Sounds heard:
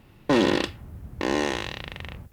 fart